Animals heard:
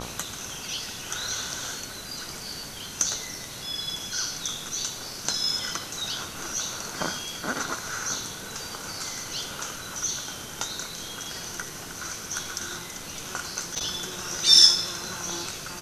Apapane, Hawaii Creeper, Iiwi